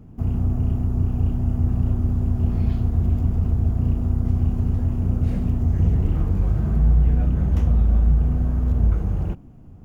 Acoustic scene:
bus